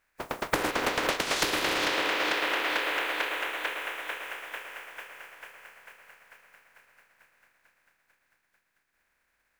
loop filtrator2
filtered percussion loop with fx